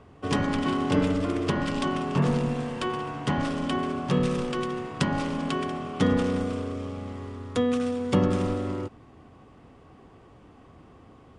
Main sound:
piano